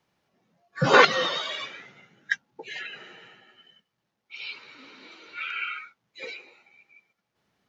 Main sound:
sigh